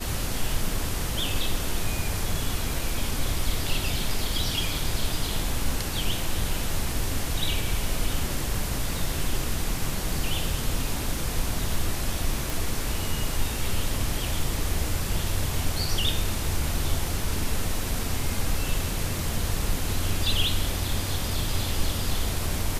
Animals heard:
Ovenbird, Red-eyed Vireo